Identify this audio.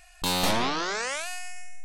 Video Game SFX - Springboard / Trampoline / Jump
A cartoony springboard / trampoline effect. Perfect for retro video games.